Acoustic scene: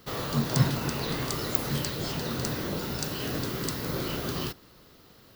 park